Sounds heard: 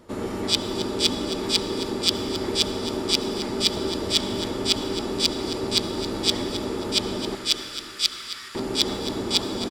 insect, wild animals, animal